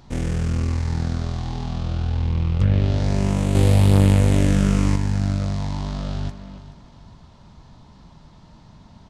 UH Pad 001
Hard growling lead synth sound (NOT a pad as the title suggests). Tweaked from the Zebra synth.
hard, synth, electronica, lead